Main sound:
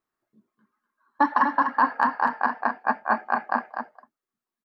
laughter